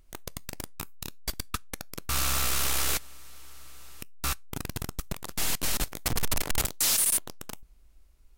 clicks and claps
just a couple of clappy noises which get noisier as it goes on
digital, glitch, modular, noise, percussion